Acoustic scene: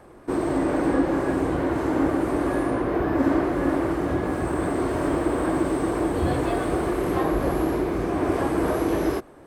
subway